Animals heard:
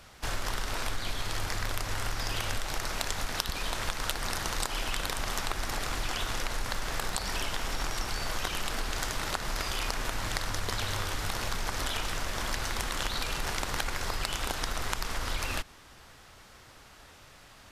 Black-throated Green Warbler, Red-eyed Vireo